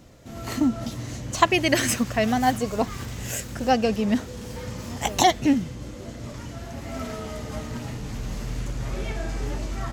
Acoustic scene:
crowded indoor